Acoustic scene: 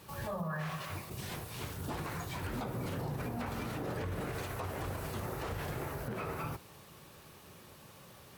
elevator